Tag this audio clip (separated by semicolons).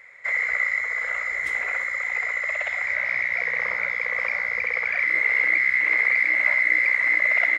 Frogs; marsh; peepers; pond; Spring; Wall-O-Frogs